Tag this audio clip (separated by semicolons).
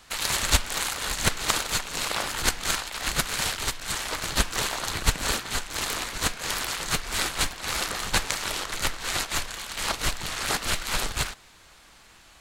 natural; audio